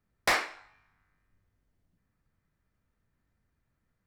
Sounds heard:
clapping, hands